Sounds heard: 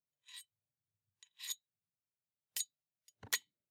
cutlery and silverware, domestic sounds and home sounds